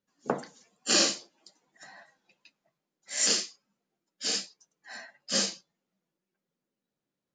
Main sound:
sniff